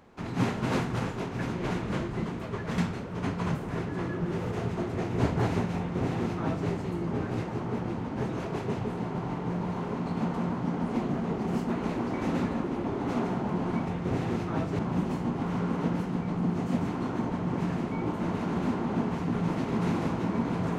Riding the Green Line T from St. Mary's Street to Kenmore.Recorded using 2 omni's spaced 1 foot apart.
boston, field-recording, mbta, stereo, subway, t, train